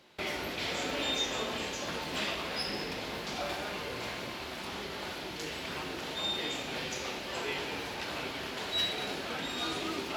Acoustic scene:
subway station